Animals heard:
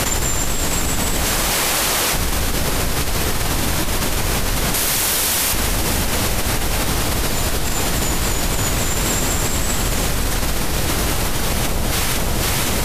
Golden-crowned Kinglet